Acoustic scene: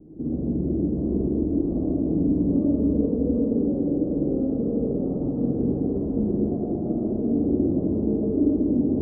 subway station